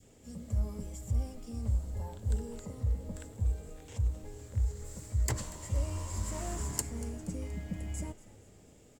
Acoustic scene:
car